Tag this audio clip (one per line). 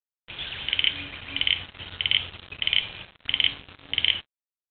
magpie-warble
raven
magpie
atmos
insects
australian
atmosphere
crow
dawn-chorus
nature
dawn
Australia
frogs
birds
field-recording
bird